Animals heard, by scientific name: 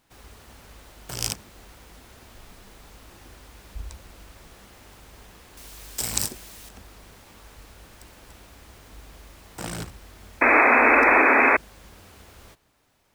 Chorthippus bornhalmi